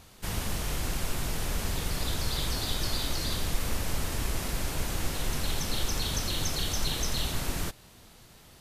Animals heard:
Ovenbird